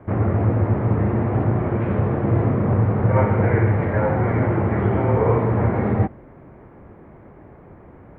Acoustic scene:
subway station